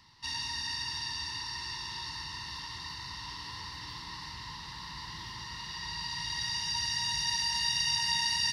Angkor Wat Jungle cicada 3
Using a Zoom H1 near Angkor Wat I recorded some haunting cicadas in the evening